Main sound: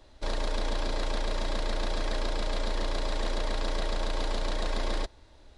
car